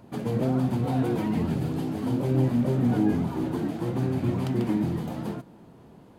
Musicians Jamaa el Fna Everning 1
Evening Atmosphere with street musicians on the buisy place Jamaa el Fna in Marrakech Marokko.
african, Atmosphere, el, Fna, Jamaa, Marokko, Marrakech, Music, north, Public, Travel